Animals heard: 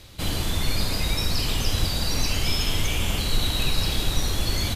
Red-eyed Vireo, Tufted Titmouse, Winter Wren